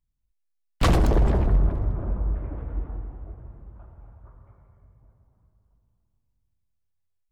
Explosion, Impact, Break gravel, reverb
Channel : Mono